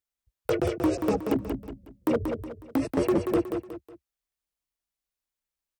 artefacts loop
Pickups from unshielded wire put through gate unit and envelop-controlled lowpass, both triggered by noise peaks exceeding a certain threshold.
rhythm, 122-bpm